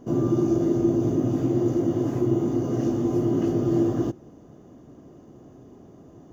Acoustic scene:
bus